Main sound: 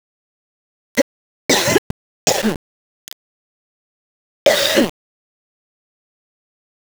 cough